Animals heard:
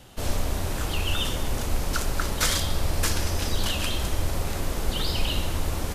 Red-eyed Vireo